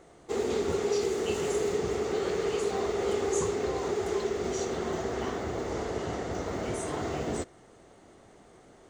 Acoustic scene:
subway